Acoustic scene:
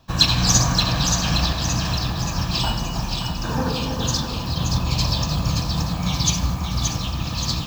residential area